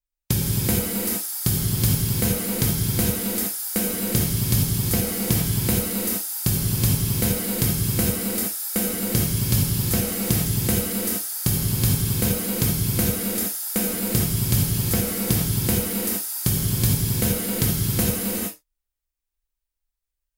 13-8 beat b extended
A drum pattern in 13/8 time. Decided to make an entire pack up.
full, drum, 13-08, 13, 13-8